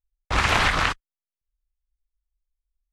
feet on gravel